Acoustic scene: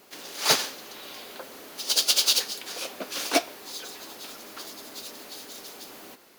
kitchen